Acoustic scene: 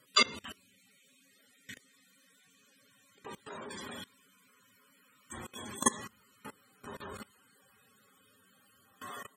kitchen